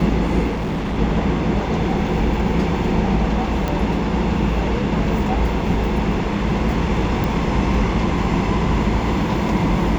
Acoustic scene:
subway